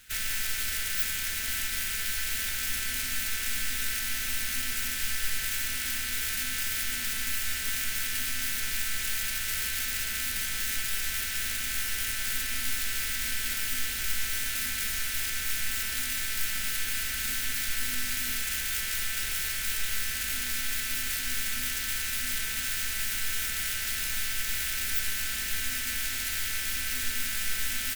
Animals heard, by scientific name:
Odontura glabricauda